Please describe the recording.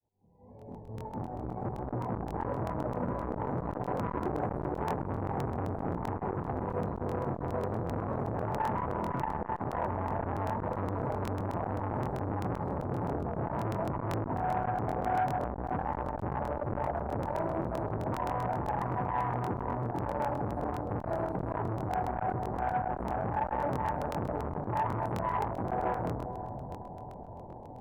31.10.10: about 23.00. in front of Corner Pub on Kosciuszki street in Poznan. the dancing sound recorded out of widows. I was sitting on the street. from time to time the master of ceremony's voice is audible.